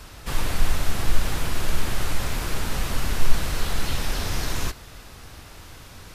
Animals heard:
Northern Parula, Ovenbird